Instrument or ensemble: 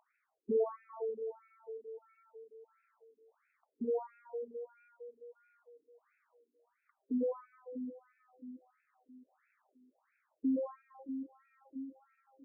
electric guitar